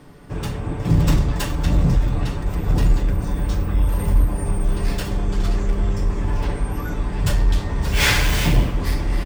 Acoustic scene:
bus